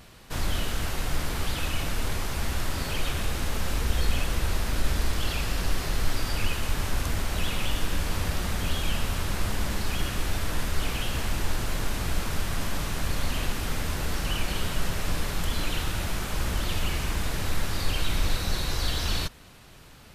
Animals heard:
Ovenbird, Red-eyed Vireo